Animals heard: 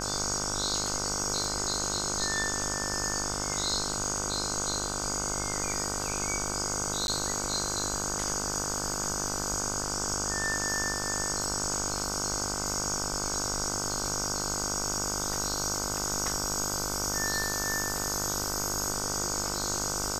Black-faced Antthrush, Spot-winged Antshrike, unidentified bird